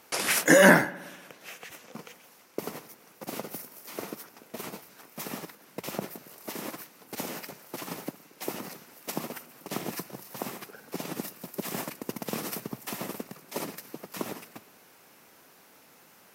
Quick walk in snow
Recorded during a walk in 10 cm deep snow +/-0 C
Wet, Snow, Footsteps